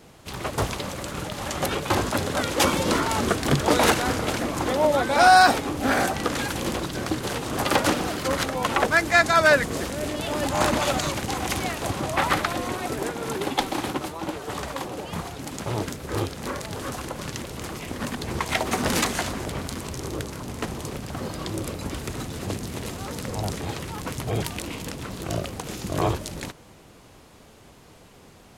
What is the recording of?
Lappi, poroerotus, porot kirnussa / Lapland, reindeer round-up, separation, big herd of reindeer in a fencing, churn, grunting, human voices
Iso lauma poroja kirnussa, porot liikkeessä, ääntelyä, kelloja, ihmisääniä.
Paikka/Place: Suomi / Finland / Inari, Hirvassalmi
Aika/Date: 13.01.1977